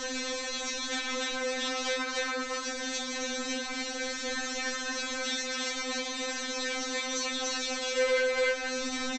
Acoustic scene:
kitchen